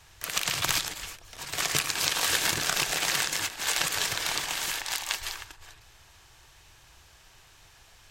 Crumpling of an empty pharmacy paper bag I made in an audio booth.
Recorded in Learning Audio Booth
It was recorded on a Yeti Mic
Picture was taken on my phone.